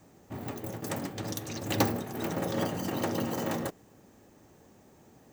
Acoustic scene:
restroom